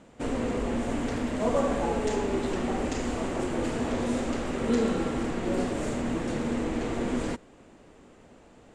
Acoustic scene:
subway station